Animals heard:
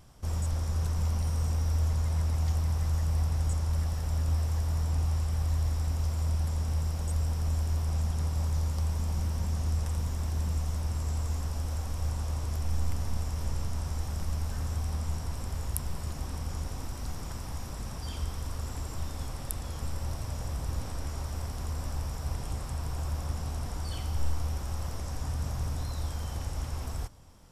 Eastern Wood-Pewee, Northern Flicker, unidentified bird